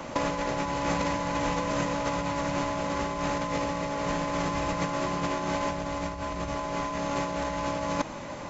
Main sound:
fan